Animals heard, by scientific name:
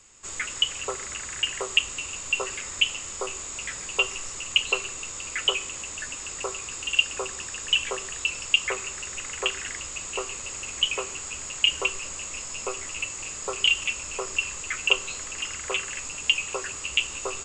Boana bischoffi, Boana faber, Boana leptolineata, Sphaenorhynchus surdus